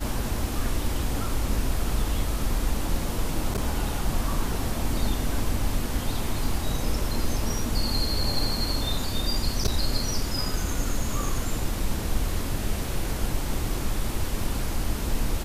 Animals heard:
American Crow, Red-eyed Vireo, Winter Wren